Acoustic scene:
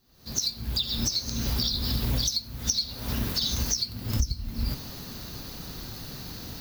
park